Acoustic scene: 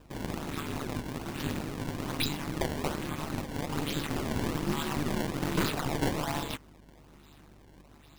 crowded indoor